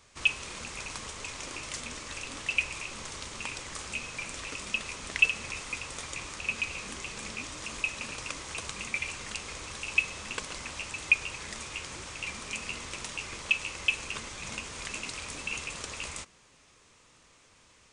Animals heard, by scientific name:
Leptodactylus latrans, Sphaenorhynchus surdus